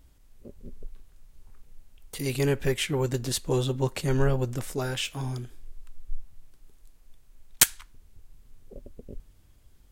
Picture with disposable camera with flash on
Recorded with a condenser mic, I recorded the sound of a picture being taken with the flash on with a disposable camera.
camera, flash, disposable, picture